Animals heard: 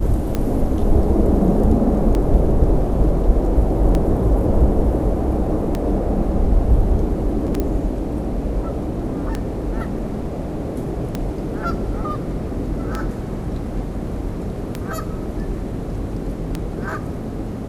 Canada Goose